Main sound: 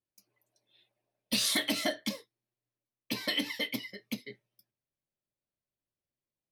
cough